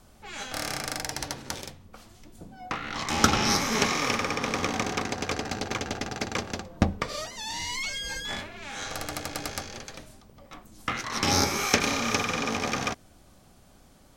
wood door closet or spring screen door open close creak slow ship hull list +bg voices
close, closet, creak, door, hull, list, open, or, screen, ship, slow, spring, wood